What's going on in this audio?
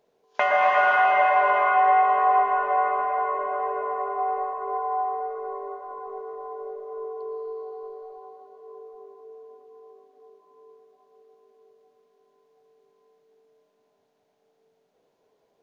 Big Bell with Verb
The raw version of this sample was made by hitting my knuckle on a metal sculpture of an aircraft.
De-clipped and De-noised just slightly using Izotope RX
Verb, EQ and comp in Logic Pro 8 + plugins
Recorded using the SpectrumView iPhone app
iphone-recording, bell, spectrumview-iphone-recording, big-bell, loud-bell, field-recording, cathedral-bell